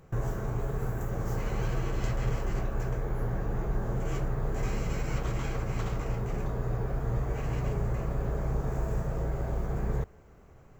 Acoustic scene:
elevator